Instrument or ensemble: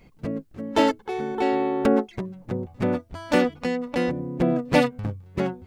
acoustic guitar